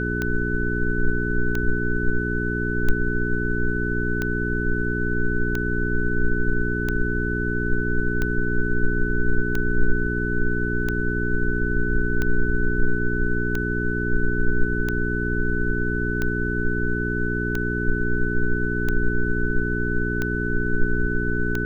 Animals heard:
Band-rumped Storm-Petrel